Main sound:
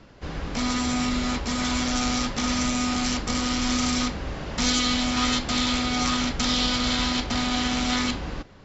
slide rail